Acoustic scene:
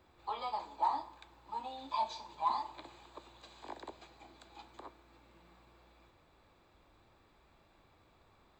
elevator